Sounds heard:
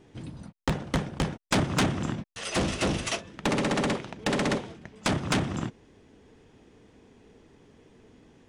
gunshot and gunfire, explosion